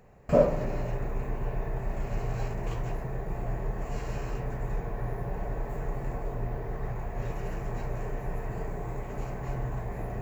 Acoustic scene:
elevator